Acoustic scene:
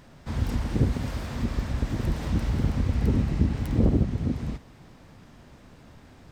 street